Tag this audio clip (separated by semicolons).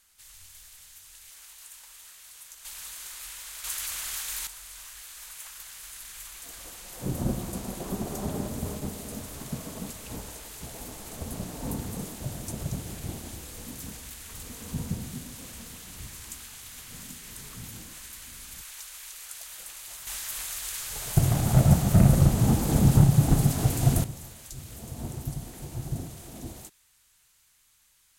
Lightning; Rain; Storm; Thunder; Thunderstorm; Weather